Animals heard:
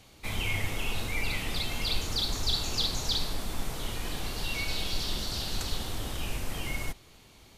Ovenbird, Rose-breasted Grosbeak